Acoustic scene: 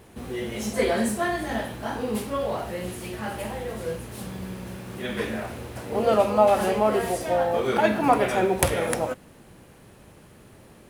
crowded indoor